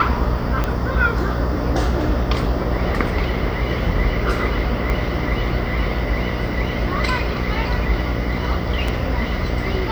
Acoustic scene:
residential area